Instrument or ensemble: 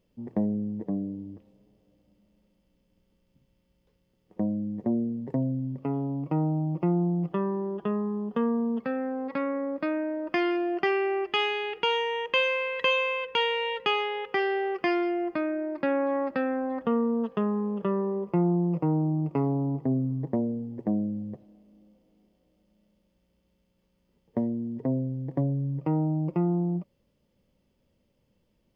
electric guitar